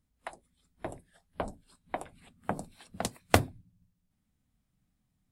Footsteps - to and from mic
Created by walking on hardboard sheets laid on carpeted workshop floor.
Recorded using a Samson SAPS01 mic with AUDACITY software
Location: Dorset, UK
Feet, Foot, Footsteps, Walk